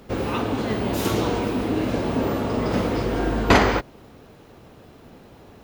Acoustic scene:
cafe